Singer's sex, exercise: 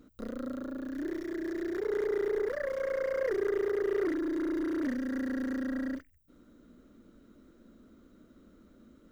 female, arpeggios